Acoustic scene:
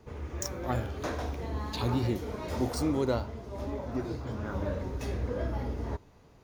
restaurant